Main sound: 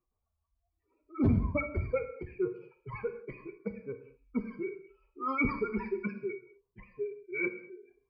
cough